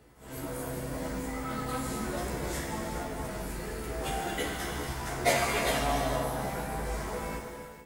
American bar in London at lunch time. Recorded with a mike attached to an ipod.